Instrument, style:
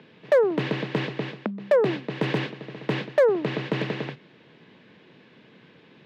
drum kit, funk